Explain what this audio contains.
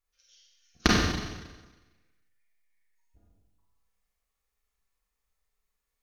Great Punch #2
This is a Really Awesome Punch sound effect, use it baby! Also look up "Punch Hard" Which is a great punch sound effect I made that is arguably better!
Great, Brutal, Punch, Hard